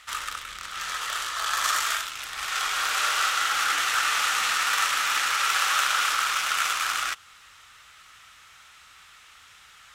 Pau De Chuva 03
A traditional instrument/effect made by different cultures native to Brazil.
Piece of tree branch measuring one meter and approximately 8 centimeters in diameter, carved by termites.
They create small tunnels that are filled with gravel, grain or seeds.
Effect, pau-de-chuva, percussion, rain, rain-stick